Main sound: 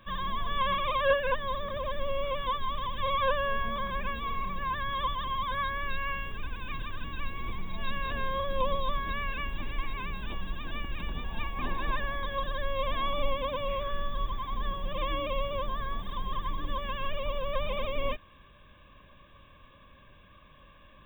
mosquito